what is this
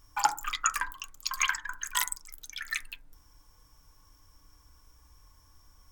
Water gently being poured into a mug
aqua, bottle, filling, fluid, Liquid, pour, pouring, splash, stream, trickle, water